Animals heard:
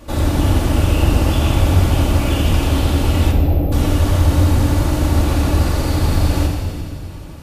Dark-eyed Junco, Scarlet Tanager